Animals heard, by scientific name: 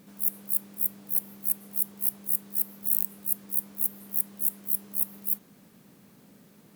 Zeuneriana abbreviata